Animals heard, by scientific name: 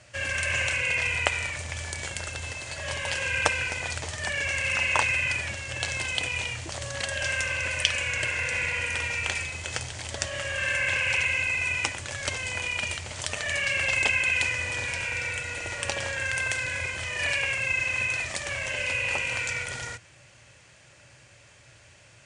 Physalaemus albonotatus